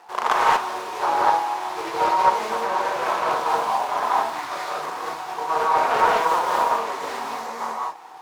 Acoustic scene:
crowded indoor